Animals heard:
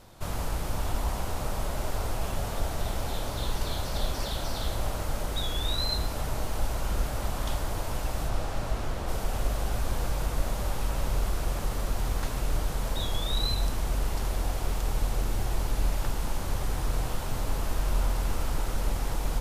Eastern Wood pewee, Ovenbird